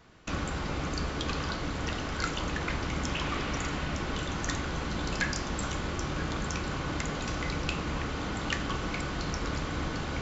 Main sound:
pump